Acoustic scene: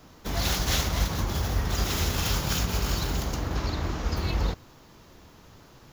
residential area